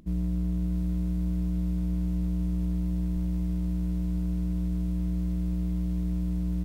my mixer hum
I knew this mixer made some kind of noise! recorded with old phone pickup microphone.